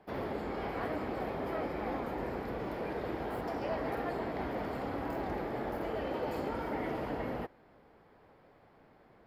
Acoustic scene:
crowded indoor